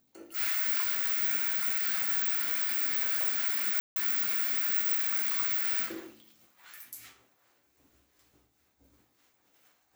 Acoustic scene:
restroom